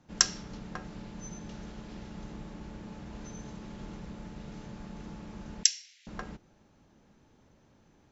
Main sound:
valve